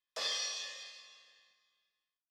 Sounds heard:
crash cymbal, cymbal, percussion, musical instrument, music